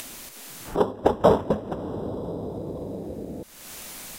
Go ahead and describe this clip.
Releasing a Minolta reflex-camera. Recording pitched down to approximately 20 percent of original speed, giving the impression of a big machine whose mechanical parts move in a rhythmic way while producing something in an ample industrial hall. Vivanco EM216, Marantz PMD671.